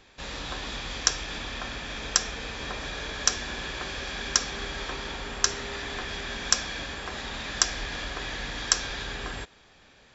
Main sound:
valve